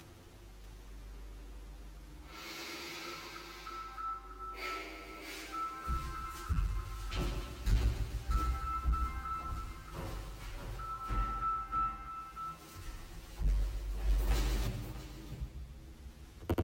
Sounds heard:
footsteps, phone ringing